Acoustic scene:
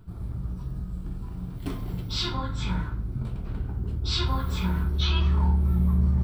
elevator